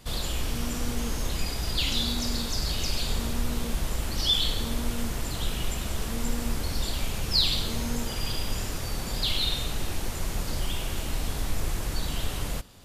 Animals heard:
Black-throated Green Warbler, Blue-headed Vireo, Ovenbird, Red-eyed Vireo, Unknown Mammal